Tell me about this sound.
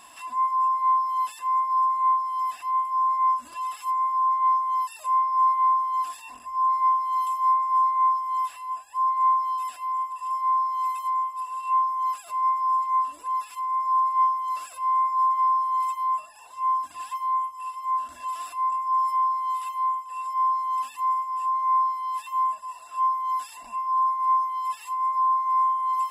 Wine Glass Sustained Hard Note C6
Wine glass, tuned with water, rubbed with pressure in a circular motion to produce sustained distorted tone. Recorded with Olympus LS-10 (no zoom) in a small reverberating bathroom, edited in Audacity to make a seamless loop. The whole pack intended to be used as a virtual instrument.
Note C6 (Root note C5, 440Hz).
clean, drone, glass, hard, instrument, loop, melodic, noisy, note, pressed, pressure, sustained, texture, tone, tuned, water, wine-glass